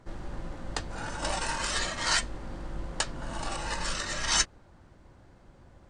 Make by rubbing two rusty hooks together that I found under me house.